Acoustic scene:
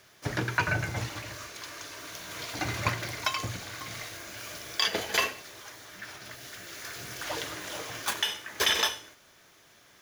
kitchen